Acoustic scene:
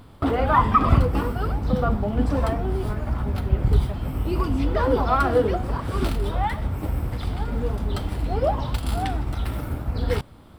park